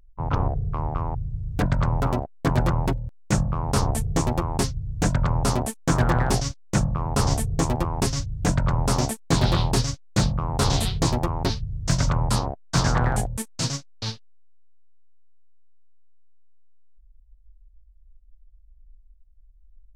Another melody for a indie videogame or something
bso, gameboy